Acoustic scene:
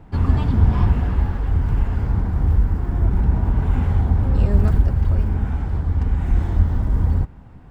car